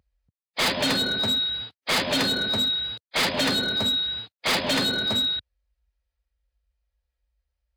Cash Register Sound Effect
cash register sound
ds106, feet, foot